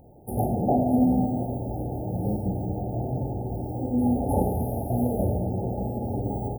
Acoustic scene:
cafe